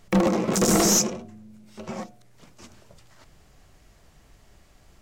magnents bouncing on drums014
Sounds made by throwing to magnets together onto drums and in the air. Magnets thrown onto a tom tom, conga, djembe, bongos, and in to the air against themselves.
percussion, maganent-noises, bouncing